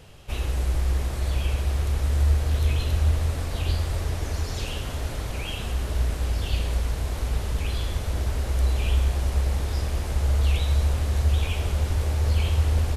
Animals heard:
Red-eyed Vireo